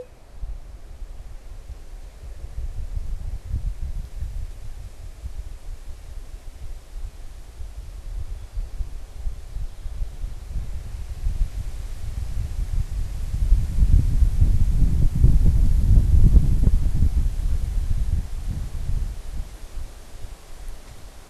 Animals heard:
Song Sparrow, unidentified bird